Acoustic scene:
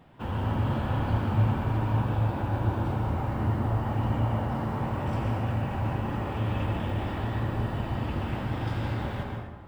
residential area